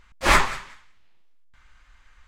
Mage Teleport Skill
curse, mage, magic, magician, skill, spell, telekinesis, teleport